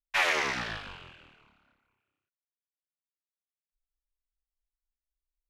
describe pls
Lazor-Huge-Hi2
A cheesy laser gun sound. Generated using Ableton Live's Operator using a pitch envelope and a variety of filtering and LFOs.